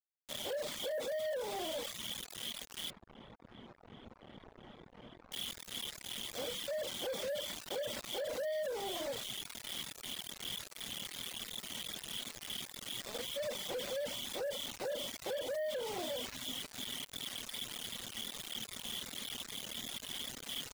Heard a Barred Owl calling in my backyard. Grabbed my Zoom H4n with Audio-Technica AT897 shotgun mic and started recording. Did some minor equalization to soften the higher frequencies and roll off the low end.
Crickets are chirping in the background, a few other insects make some sounds. Soft droning of a couple planes flying by and vehicles from a highway about a mile away, but do not overpower the Barred Owl.
H4n, Zoom, Audio-Technica, barred, owl, night, bird, Barred-Owl, AT897, nature